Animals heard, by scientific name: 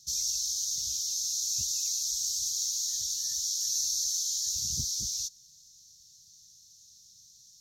Magicicada tredecassini